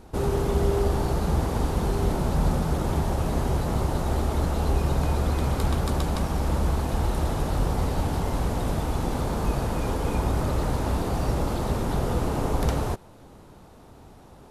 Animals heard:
Tufted Titmouse